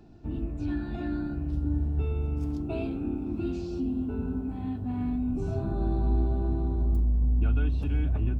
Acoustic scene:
car